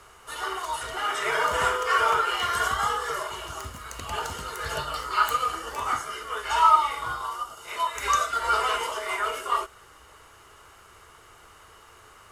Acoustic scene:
crowded indoor